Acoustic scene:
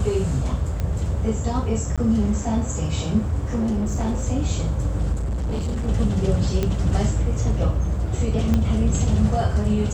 bus